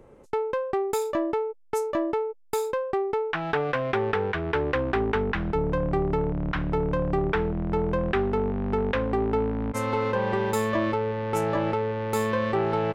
Game music Time of action
adventure, ambience, ambient, atmosphere, background, calm, game, loop, melody, music, relaxing, retro, soundtrack